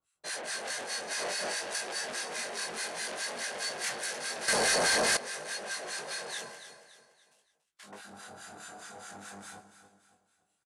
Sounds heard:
coffee machine